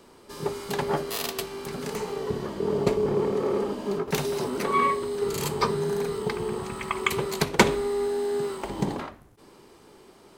Coffee machine - Mechanism 2
Saeco Incanto Delux doing it's thing. Various noises it makes.
buzz, clank, coffee-machine, electro-mechanics, saeco